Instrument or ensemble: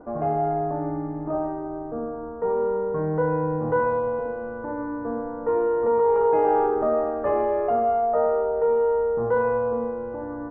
solo piano